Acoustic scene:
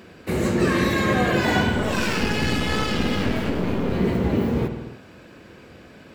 subway station